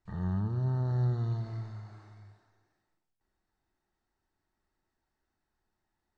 My own groan I use to add effect in music mixes - slight speed reduction added via Audacity